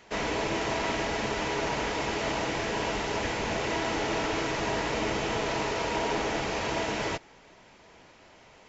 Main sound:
fan